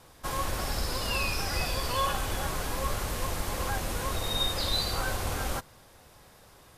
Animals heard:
Canada Goose, Hermit Thrush, Orange-crowned Warbler